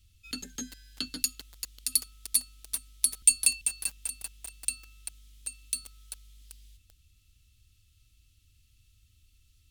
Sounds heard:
dishes and pots and pans, glass, domestic sounds and home sounds